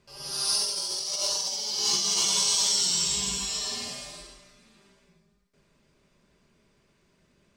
A strange, alien sound I made by blowing on the mic with some effects